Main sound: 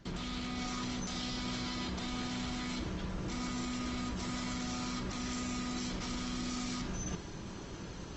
slide rail